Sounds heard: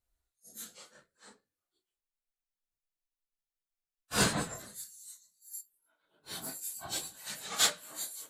door open close, keychain